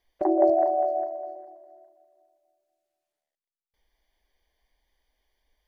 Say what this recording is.
ui sound 3
subtly discordant notifying set of harmonies. inspired partly by the wii
application, chime, computer, error, harmonic, interface, menu, option, question, ui, warning